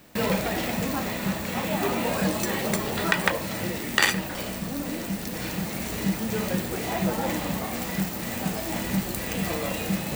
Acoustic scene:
restaurant